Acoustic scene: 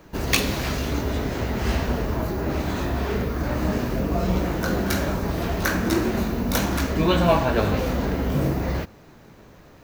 crowded indoor